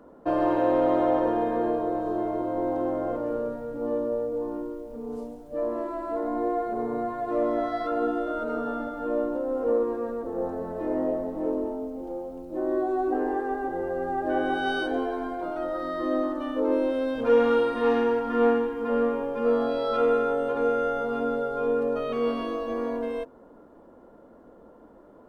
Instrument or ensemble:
wind octet